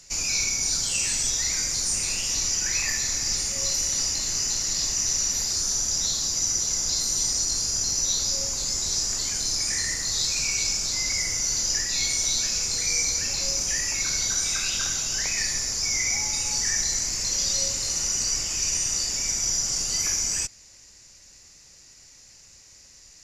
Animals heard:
Black-billed Thrush, Mealy Parrot, Paradise Tanager, Plumbeous Antbird, Screaming Piha, Solitary Black Cacique, unidentified bird